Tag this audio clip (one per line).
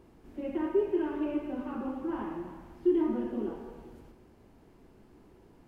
train
singapore
mandarin
mrt
malay
last-train
tamil
english
indian
chinese